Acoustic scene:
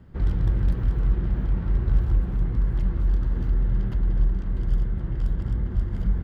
car